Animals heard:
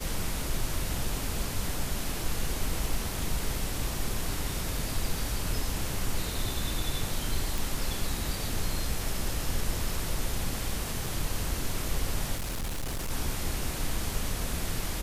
Winter Wren